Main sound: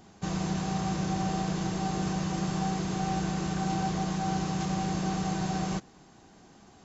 pump